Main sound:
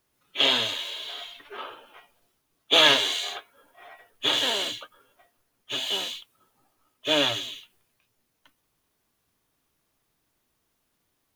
sniff